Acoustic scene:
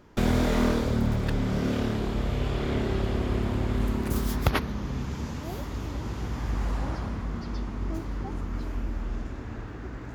street